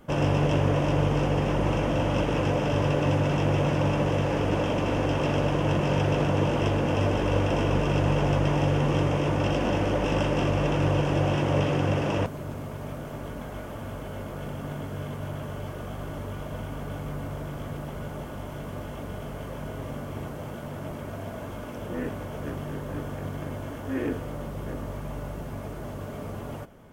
dec2016 Naiwasha Lake Water Pumps ambient Kenya
Kenya - Naiwasha Lake FlowerFactory water pumps
Lake, Naiwasha, Pump, Water